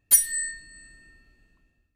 struck tablespoon 1
struck the back side of a metal tablespoon with another spoon, and let it ring.